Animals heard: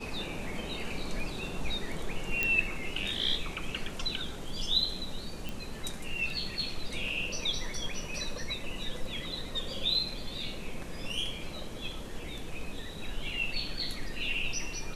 Apapane